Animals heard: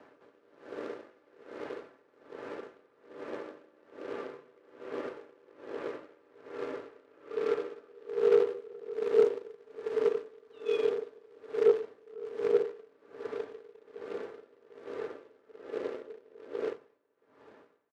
Red-winged Blackbird